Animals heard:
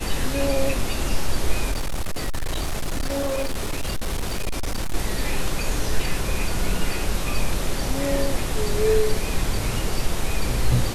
White-tipped Dove, unidentified bird